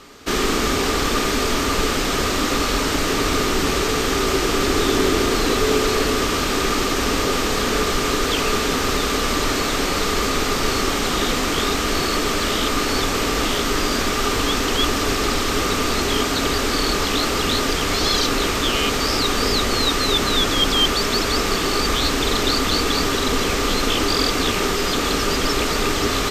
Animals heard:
Eurasian Skylark, Hawaii Amakihi